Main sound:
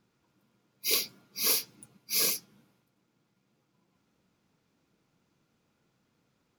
sniff